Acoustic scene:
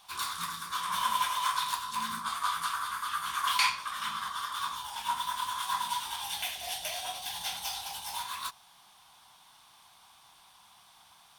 restroom